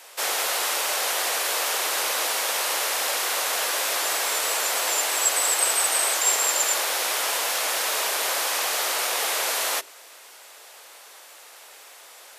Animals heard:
Golden-crowned Kinglet